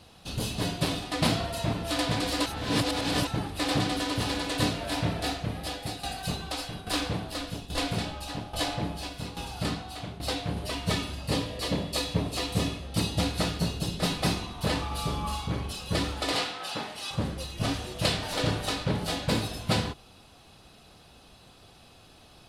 TRATADA190127 0792 organizada tascam stereo 2
Radio Talk - Stadium - Recording - Soccer - Ambience